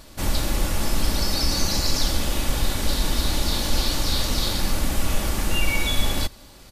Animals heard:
Chestnut-sided Warbler, Ovenbird, Wood Thrush